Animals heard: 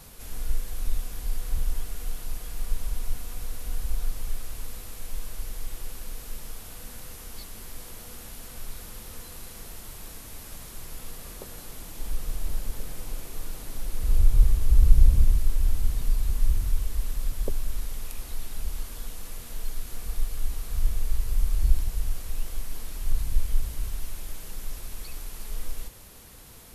Hawaii Amakihi